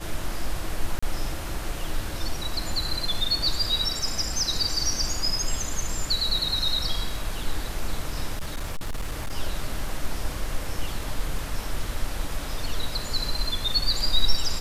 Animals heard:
Red-eyed Vireo, Winter Wren